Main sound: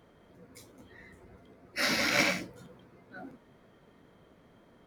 sniff